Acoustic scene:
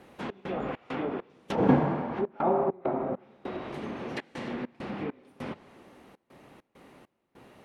subway station